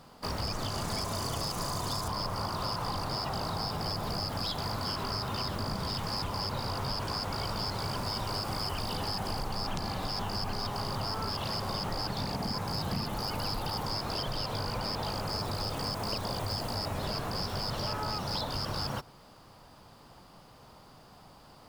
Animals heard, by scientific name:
Eumodicogryllus bordigalensis